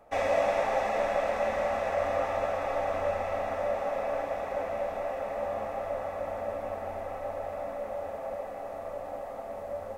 Hail Jah Rastafari - A Cappella Chant with echo/delay
delay, hail, hail-jah-rastafari, rasta, reverb